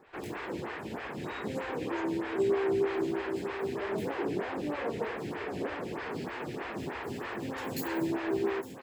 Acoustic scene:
subway station